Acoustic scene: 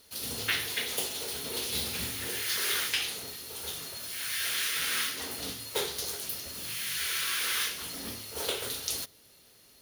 restroom